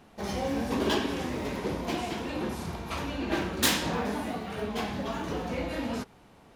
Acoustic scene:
cafe